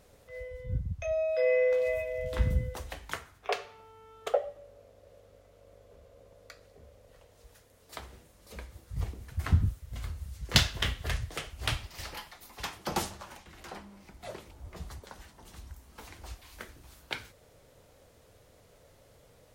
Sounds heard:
bell ringing, door open close, footsteps